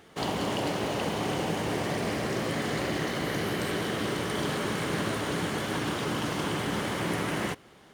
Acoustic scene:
park